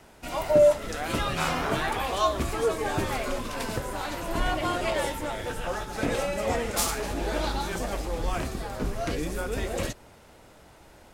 crowd ext medium backyard punk party in crowd1
backyard, crowd, ext, medium, party, punk